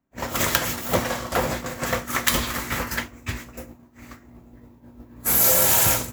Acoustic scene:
kitchen